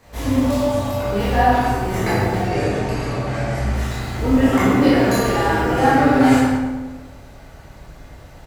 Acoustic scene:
restaurant